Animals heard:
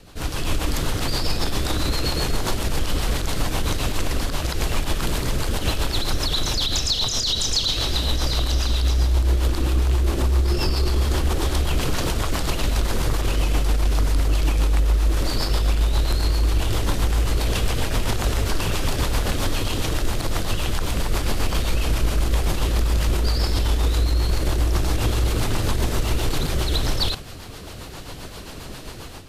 Eastern Wood pewee, Ovenbird, Red-eyed Vireo